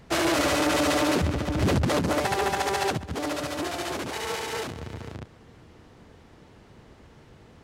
The sound of music dying.
The sound of music dying